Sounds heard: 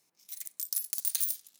coin (dropping), domestic sounds and home sounds